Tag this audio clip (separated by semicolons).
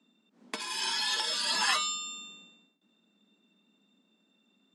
Scrape; Sword; Sharp; Knife; Metal